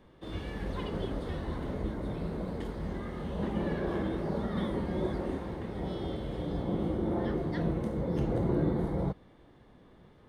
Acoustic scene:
residential area